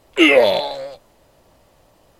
Male Death 04
Recorded by mouth
scream, dying, man, voice, human, vocal